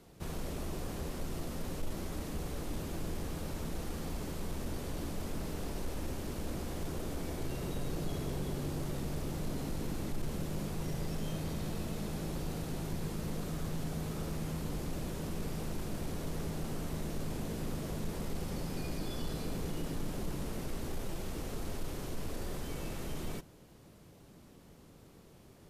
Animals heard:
Black-throated Green Warbler, Brown Creeper, Hermit Thrush, Yellow-rumped Warbler